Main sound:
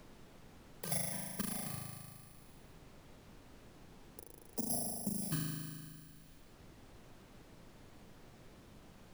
cough